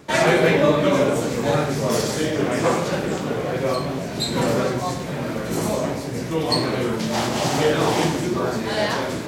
crowd int murmur bar pub comedy club roomy NYC
bar, city, club, comedy, crowd, int, murmur, new, NYC, pub, roomy, york